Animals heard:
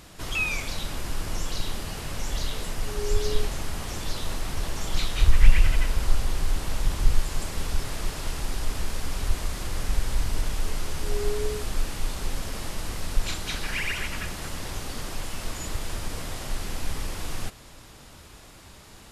Black-headed Saltator, Brown Jay, Cabanis's Wren, White-tipped Dove